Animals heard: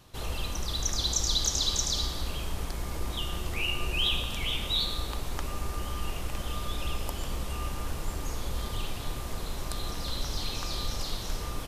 Black-capped Chickadee, Ovenbird, Red-eyed Vireo, Scarlet Tanager